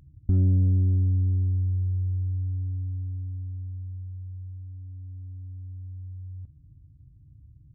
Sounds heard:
bass guitar, guitar, plucked string instrument, musical instrument, music